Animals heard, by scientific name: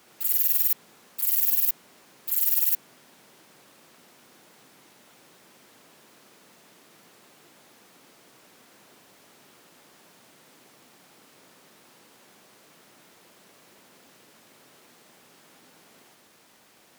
Rhacocleis lithoscirtetes